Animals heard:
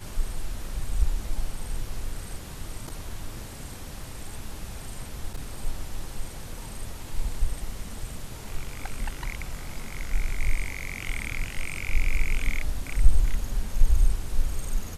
Garganey